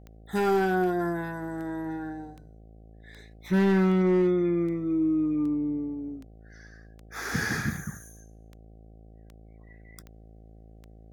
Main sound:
sigh